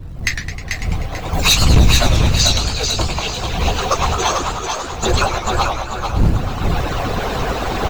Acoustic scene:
elevator